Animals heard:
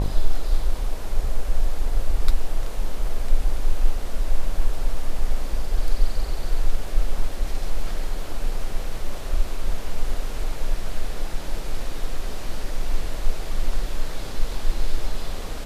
Ovenbird, Pine Warbler